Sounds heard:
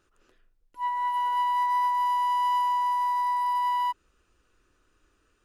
wind instrument and woodwind instrument, musical instrument, music